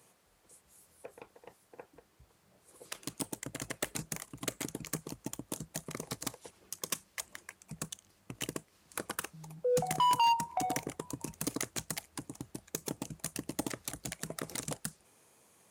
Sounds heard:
keyboard typing, phone ringing